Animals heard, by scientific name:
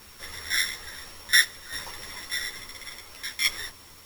Boana bischoffi